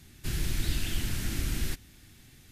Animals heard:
Red-eyed Vireo